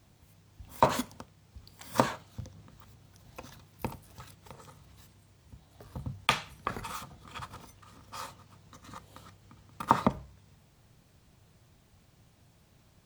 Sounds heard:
cutlery dishes